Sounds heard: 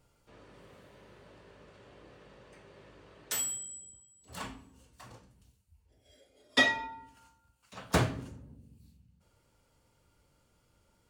cutlery dishes, microwave